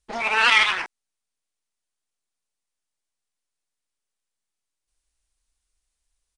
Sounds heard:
meow, cat, domestic animals and pets, animal